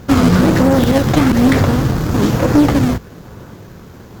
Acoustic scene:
elevator